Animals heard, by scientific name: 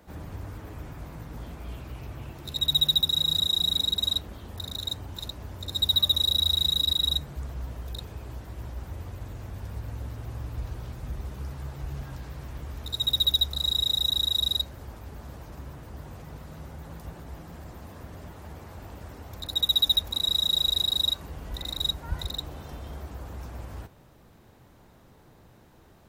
Teleogryllus commodus